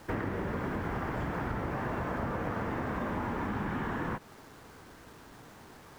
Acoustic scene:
street